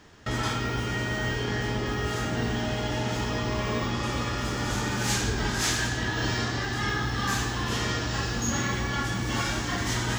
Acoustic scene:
cafe